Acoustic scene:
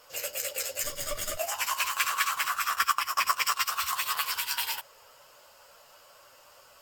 restroom